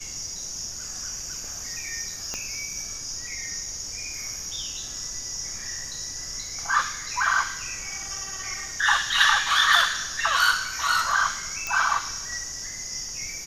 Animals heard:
Black-faced Antthrush, Euler's Flycatcher, Hauxwell's Thrush, Mealy Parrot, Rufous-fronted Antthrush